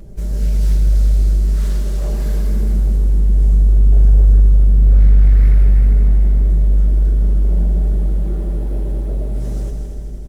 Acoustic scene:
elevator